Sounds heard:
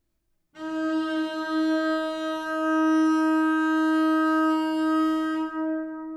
bowed string instrument, musical instrument, music